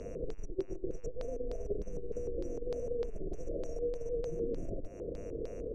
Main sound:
mosquito